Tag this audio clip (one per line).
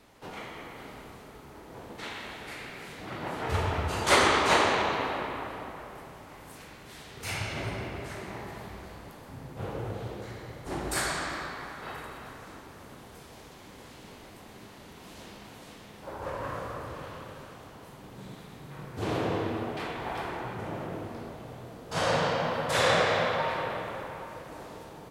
Surround
Doors
ATMOS
Jail